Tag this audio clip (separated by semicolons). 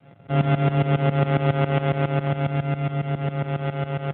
amp; chords; distortion; guitar; power-chords